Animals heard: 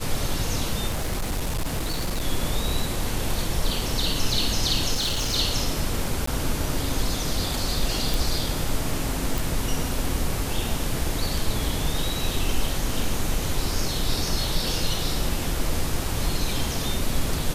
Chestnut-sided Warbler, Common Yellowthroat, Eastern Wood pewee, Ovenbird, Red-eyed Vireo, Rose-breasted Grosbeak